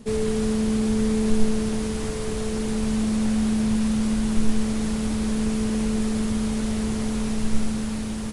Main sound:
piano